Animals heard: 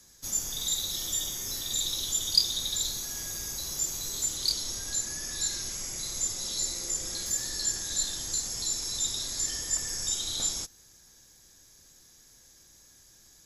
Long-billed Woodcreeper